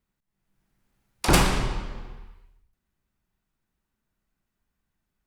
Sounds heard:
slam, wood, door, domestic sounds and home sounds